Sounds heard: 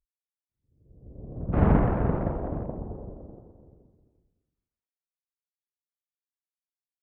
thunder, thunderstorm